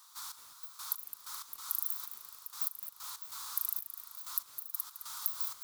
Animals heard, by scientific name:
Ancistrura nigrovittata